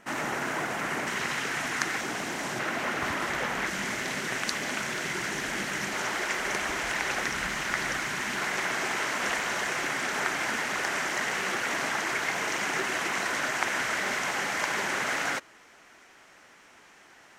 Swollen stream flowing into a calm sea in a rain. Recorded after the nemo storm went pass. Recorded using Marantz PMD660 recorder.